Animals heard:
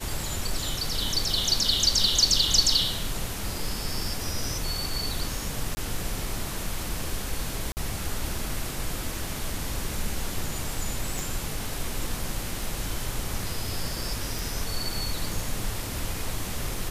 Black-throated Green Warbler, Blackburnian Warbler, Ovenbird